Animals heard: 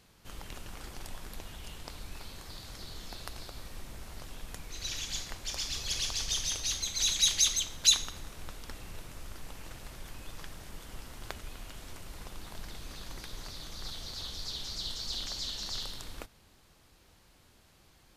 American Robin, Ovenbird, Tufted Titmouse